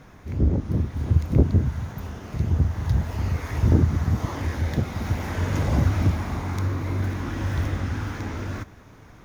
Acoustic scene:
residential area